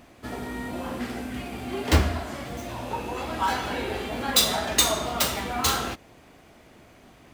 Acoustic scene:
cafe